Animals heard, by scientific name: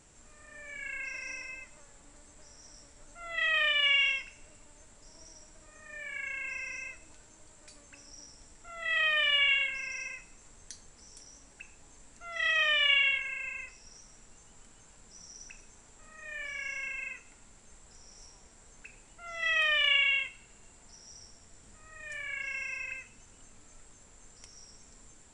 Leptodactylus podicipinus, Physalaemus albonotatus